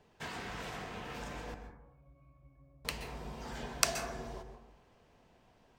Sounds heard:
light switch